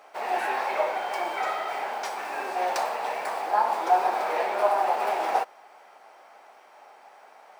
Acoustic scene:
subway station